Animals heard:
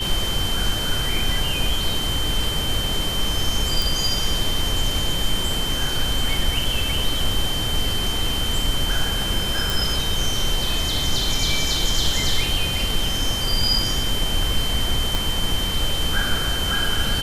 American Crow, Black-capped Chickadee, Black-throated Green Warbler, Hermit Thrush, Ovenbird, Swainson's Thrush